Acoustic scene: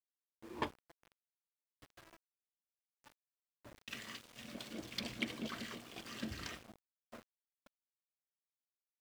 kitchen